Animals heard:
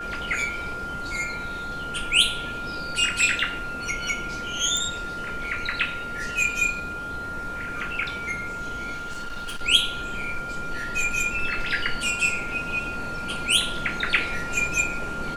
Iiwi, Omao